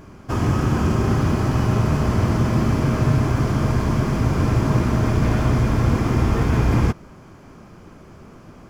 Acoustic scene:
subway